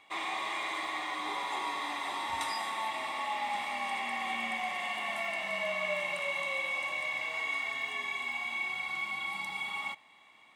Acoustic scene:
subway